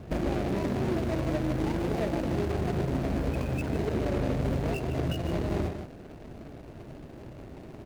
pochód 3 króli poznań 060118 001
06.01.2018: before the Three Kings procession in the center of Poznan (Poland). It's annual tradition. The procession goes from Freedom Square throug Paderewskiego street to Old Town Square. Noise of passing by people, whistle of policeman, noise of traffic. No processing. Recorder Marantz PMD661MKII + shure vp88.
street, field-recording, city, Poland, noise, Poznan, cars, procession, crowd, traffic, whistle